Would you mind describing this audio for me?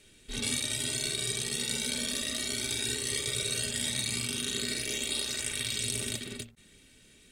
a washer spinning its way down a length of threaded rod, or bolt rod. This one is the dry sample. My username is the same if you want to search by author, otherwise do a filename search using "washerspin"
gurgling, metal, oscillating, shimmying, spinning, whirring